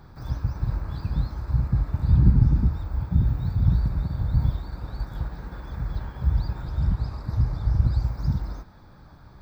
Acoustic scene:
park